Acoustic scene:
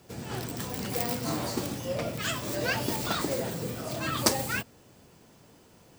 crowded indoor